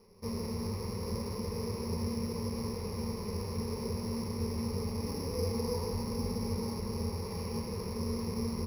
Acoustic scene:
subway station